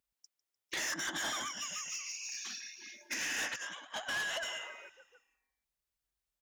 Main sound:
laughter